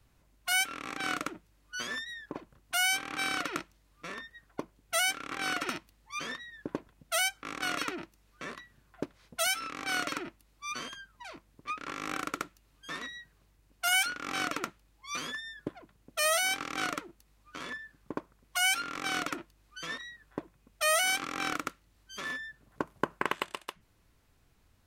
Creaking Rocking chair 2
The sound of a very creaky rocking chair
creak, creaky, creaky-rocking-chair, rocking-chair, squeak, squeaking